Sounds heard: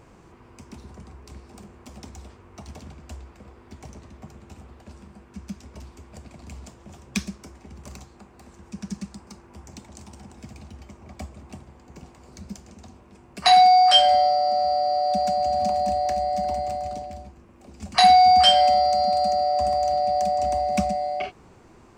bell ringing, keyboard typing